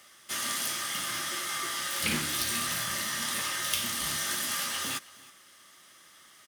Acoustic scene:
restroom